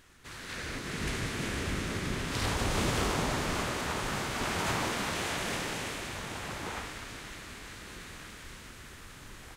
Mau U Mae Beach Waves
Stereo ambient field recording of the sandy shore break at Mau `u `Mae Beach on the Big Island of Hawaii, made using an SASS
Beach, Field-Recording, Ocean, Sand, Sandy, SASS, Sea, Stereo, Tropical, Water, Waves